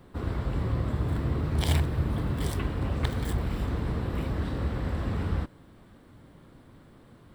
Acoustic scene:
residential area